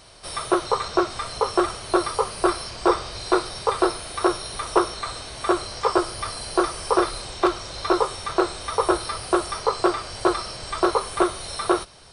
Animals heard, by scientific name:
Boana faber